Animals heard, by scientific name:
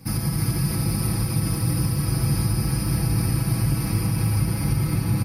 Neocicada hieroglyphica